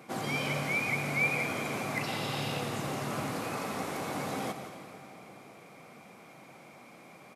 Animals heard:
Blue Jay, Red-winged Blackbird, Tufted Titmouse